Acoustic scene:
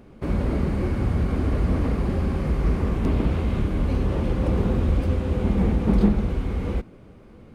subway